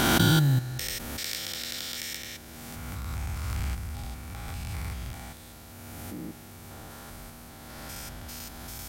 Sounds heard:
keyboard typing